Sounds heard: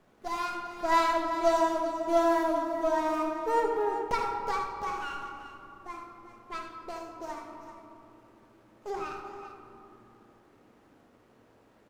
speech, human voice